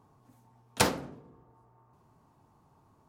Closing a Laundry Dryer Door
Closing, Door, Dryer, Laundry